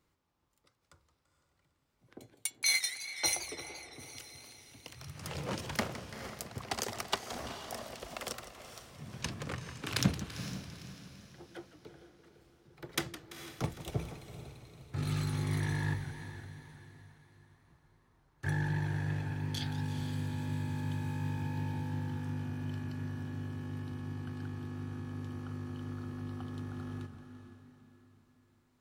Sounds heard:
coffee machine, cutlery dishes, wardrobe drawer open close